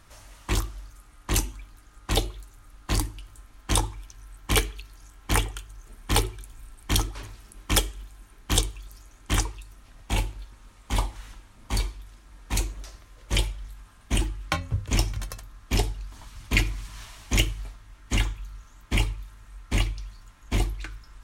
Descaling Espresso Maker
descaling my espresso maker. Weird sound!
descaling, drip, drips, plop, rhythm, splash, water, watery, wet